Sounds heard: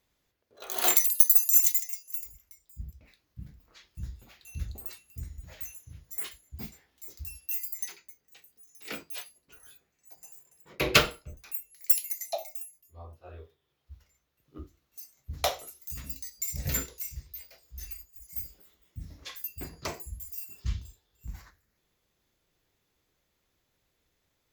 door open close, footsteps, keychain, light switch